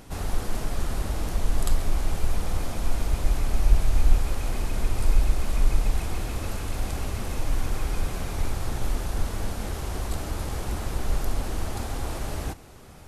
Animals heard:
Northern Flicker